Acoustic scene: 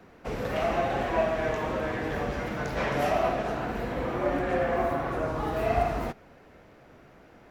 subway station